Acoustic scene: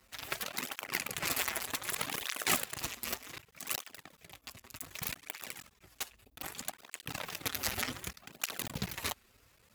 kitchen